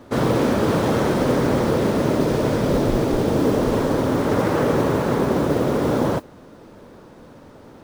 08.Abereiddy-Beach
Recording on a pebble beach in Pembrokshire.
sea, pebble-beach, waves, field-recording